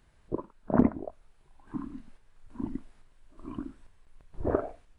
eaten by monster1
eat, eating, evil, horror, meal, monster, swallow